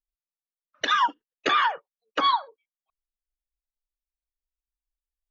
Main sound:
cough